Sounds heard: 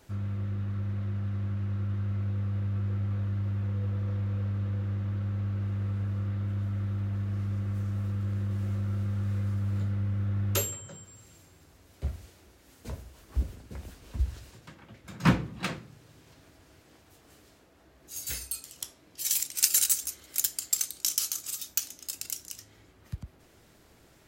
cutlery dishes, footsteps, microwave